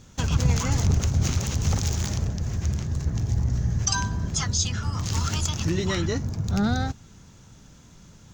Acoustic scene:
car